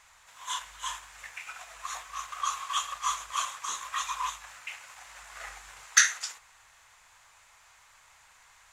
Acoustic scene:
restroom